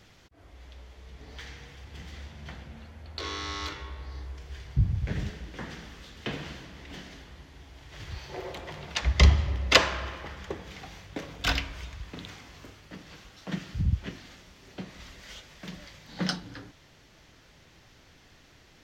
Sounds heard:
bell ringing, door open close, footsteps